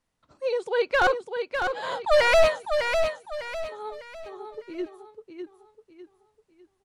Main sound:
crying